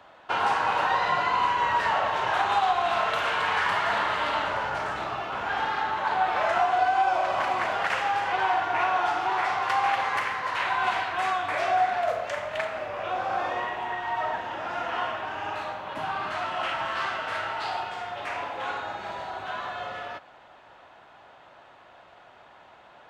20100711.worldcup.08.goal
people shouting as Spain scores during the 2010 FIFA World Cup final (Spain-Netherlands). Sennheiser MKH60 + MKH30 into Shure FP24 preamp, Olympus LS10 recorder
competition, fans, field-recording, football, game, goal, match, shouting, soccer, spanish, sport, voice, world-cup